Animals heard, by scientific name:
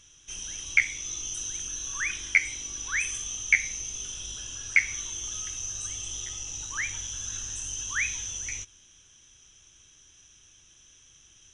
Leptodactylus fuscus, Pithecopus azureus